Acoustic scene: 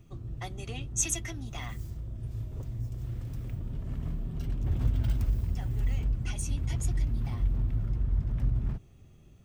car